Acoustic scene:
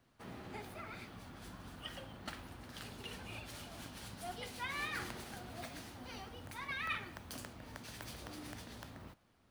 park